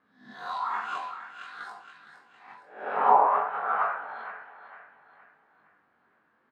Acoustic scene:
restroom